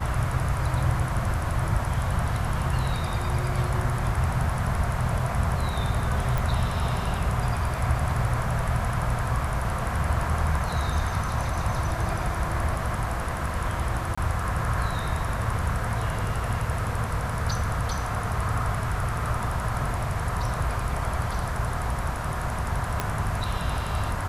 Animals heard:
Red-winged Blackbird, Swamp Sparrow